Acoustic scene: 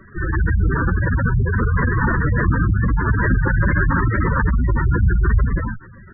street